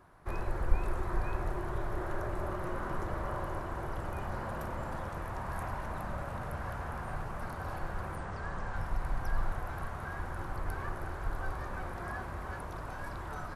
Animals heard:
Canada Goose, Northern Cardinal, Tufted Titmouse